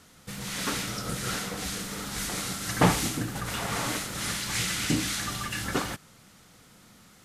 These sounds were made in a kitchen using various items to make scientific noises in a 'crazy scientist' manner.
frankenstein, madscience, experiment, laboratory